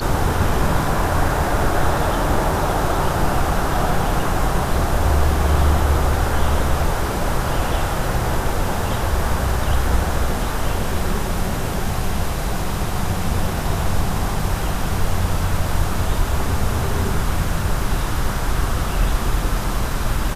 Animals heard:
Red-eyed Vireo